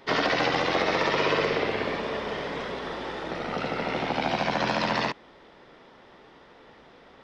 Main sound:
truck